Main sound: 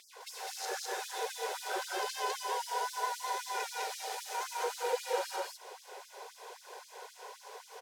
mosquito